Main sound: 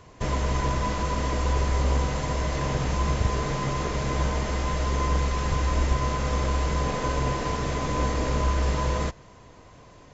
fan